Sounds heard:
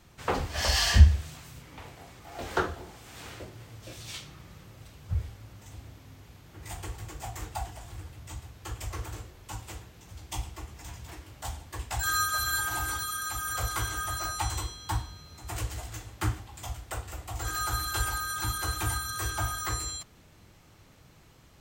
footsteps, keyboard typing, phone ringing